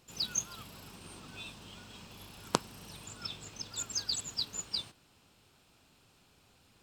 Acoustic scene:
park